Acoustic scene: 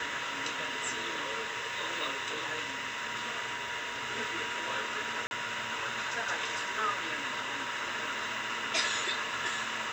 bus